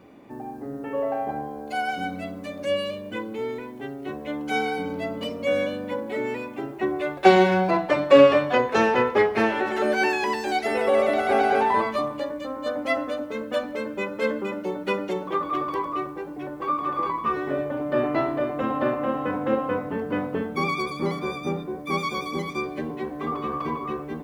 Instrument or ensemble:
accompanied violin